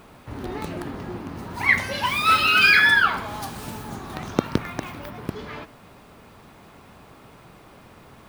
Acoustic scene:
park